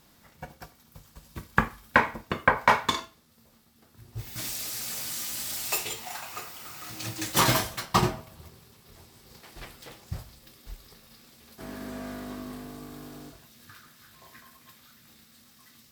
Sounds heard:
coffee machine, cutlery dishes, running water